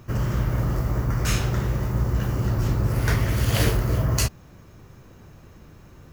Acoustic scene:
crowded indoor